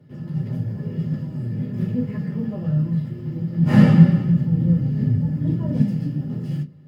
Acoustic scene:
crowded indoor